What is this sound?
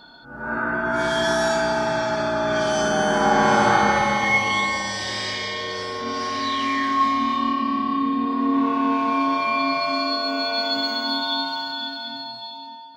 cymbal resonance 8
cymbal processed samples remix
cymbal, percussion, transformation